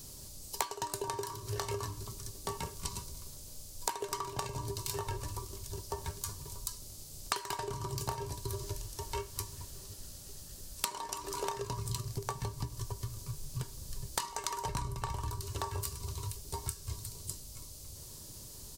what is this
Rolling Can Sound 2
Recorded rolling can sound. I Used AT2020 microphone